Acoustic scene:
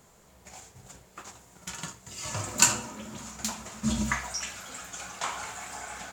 restroom